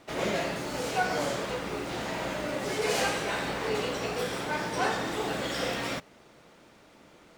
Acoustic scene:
restaurant